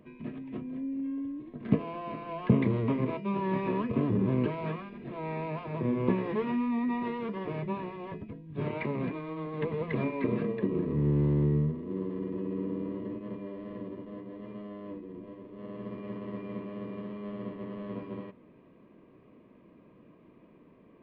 solo study 2a
Recording of prepared guitar solo, pretty lo-fi.
prepared-guitar, lo-fi, guitar